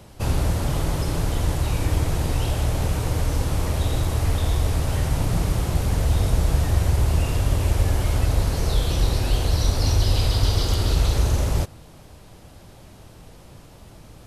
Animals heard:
Gray Catbird, Northern Waterthrush